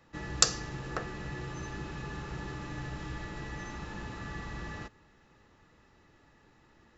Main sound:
valve